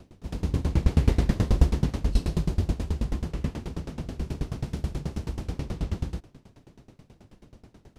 CYCLONE HURRICANE HUGO 1989
Real Hurricane sound recorded inside a big house in GUADELOUPE Island in 1989 from a D.A.T. recorder.
Heavy Wind and smash door window.
GLASS, HEAVY, HURRICANE, SMASH, WIND